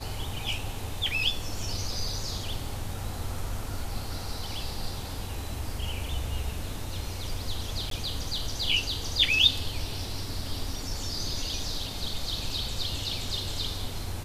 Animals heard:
Black-capped Chickadee, Chestnut-sided Warbler, Eastern Wood pewee, Mourning Warbler, Ovenbird, Red-eyed Vireo, Scarlet Tanager